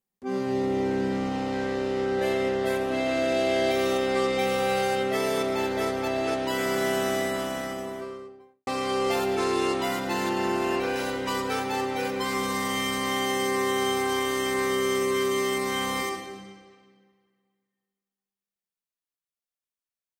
Pirate's Bounty
Just a little musical jingle for a good treasure hunt!
bounty, cartoon, film, find, found, free, funny, game, gold, loop, movie, music, pirate, soundesign, soundtrack, theme